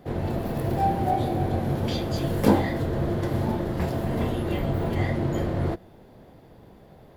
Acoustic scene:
elevator